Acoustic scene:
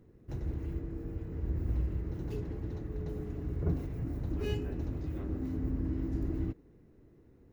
bus